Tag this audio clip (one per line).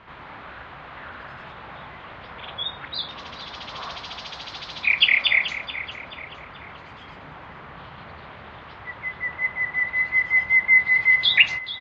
binaural
bird
birdsong
environmental-sounds-research
field-recording
nachtigall
nature
nightingale